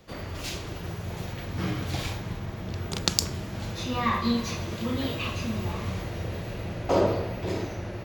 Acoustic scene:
elevator